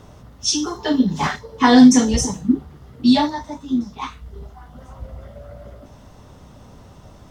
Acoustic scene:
bus